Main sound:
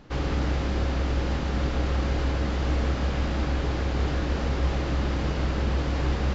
fan